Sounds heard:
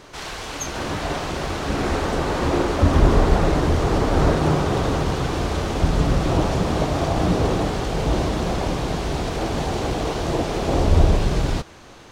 thunder, rain, water, thunderstorm